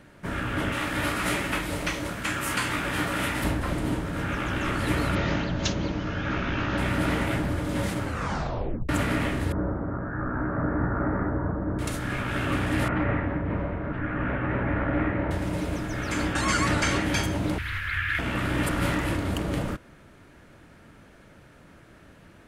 concrete mixer 080513
08.05.2013: about 12.00. Ostrow Tusski, Posadzego street in Poznan (POland). Sound of concrete mixer.
zoom h4n, internal mic
poznan, noise, concrete-mixer, workers, rythm, poland